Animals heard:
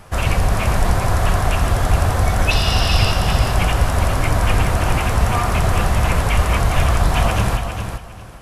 Red-winged Blackbird